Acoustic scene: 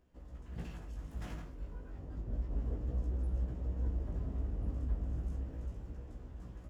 bus